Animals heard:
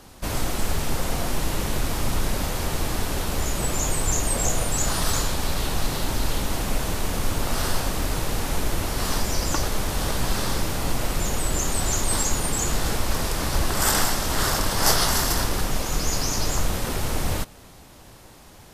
American Redstart, Blackburnian Warbler